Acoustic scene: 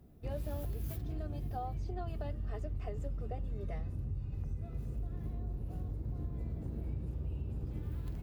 car